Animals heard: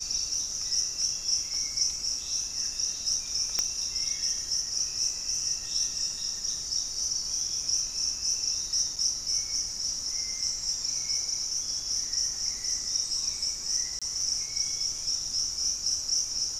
Black-faced Antthrush, Golden-crowned Spadebill, Gray Antwren, Hauxwell's Thrush, Piratic Flycatcher